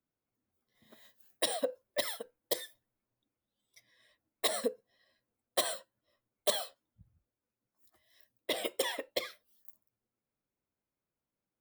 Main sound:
cough